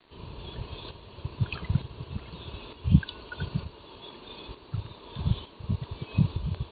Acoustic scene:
park